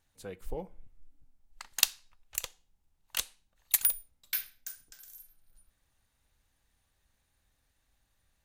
180081 Rifle Chambering 01
Chambering and ejection of an empty .308 rifle